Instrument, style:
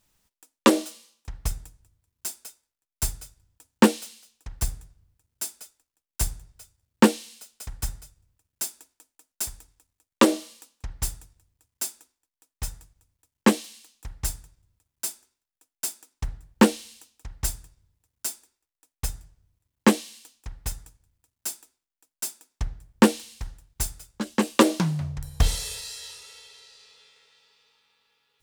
drum kit, rock